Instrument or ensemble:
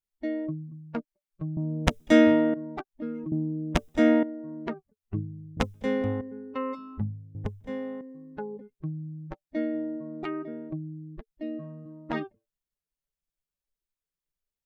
acoustic guitar